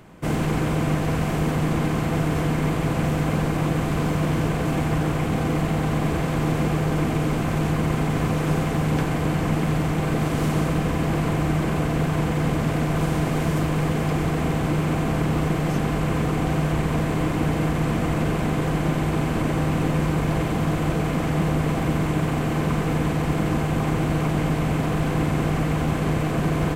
Humming machinery
55 seconds of constant hum
humming, fan, buzz